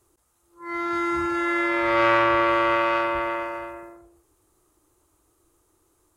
Metal Creaking
creaky, creak, metal, gate